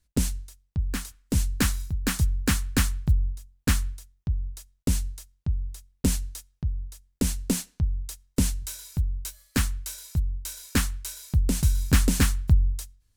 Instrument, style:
drum kit, rock